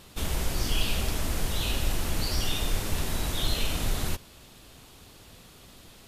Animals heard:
Red-eyed Vireo